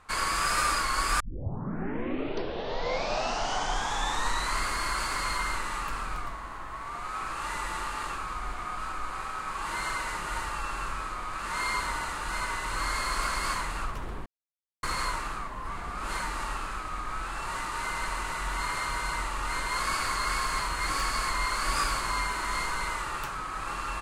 A door is trying to keep itself closed with a strong wind (very fast thanks to the mountain). You can notice the cracks: it's old, more than 30 years old.
I left a wall clock running by mistake, but I think it can't be noticed. If you do and don't want it, I have another recording with it stopped (same name, number 2)
Recorded with a Zoom H4n.
Credit is optional: don't worry about it :) completely free sound.
scary, bad